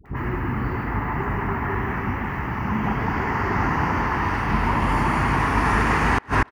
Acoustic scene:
street